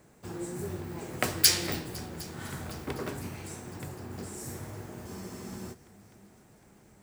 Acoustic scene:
cafe